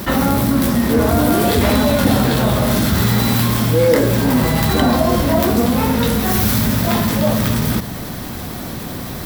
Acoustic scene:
restaurant